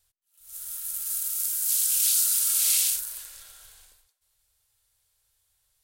water sea spray H06
A hose spray nozzle spraying while passing the mic. Can be used as sweetener for sea spray hitting the deck of a ship.
hose, sea-spray, ship, nozzle, water, spray